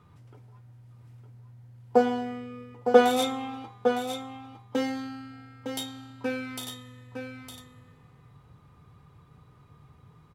banjo tuning
Tuning a banjo string up and down.